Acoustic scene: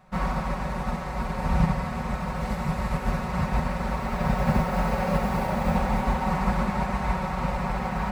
street